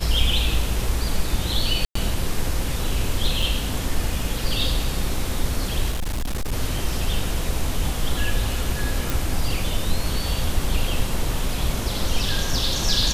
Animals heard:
Blue Jay, Eastern Wood pewee, Ovenbird, Red-eyed Vireo